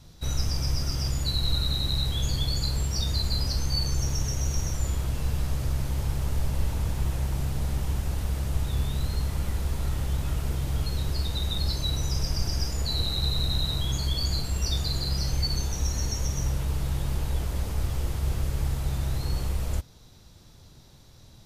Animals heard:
American Crow, Eastern Wood pewee, Winter Wren